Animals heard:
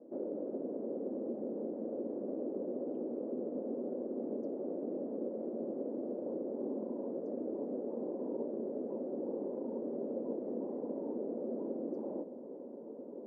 Scarlet-chested Sunbird